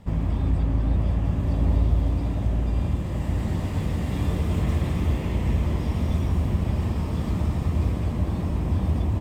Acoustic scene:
bus